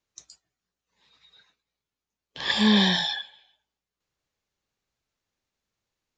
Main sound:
sigh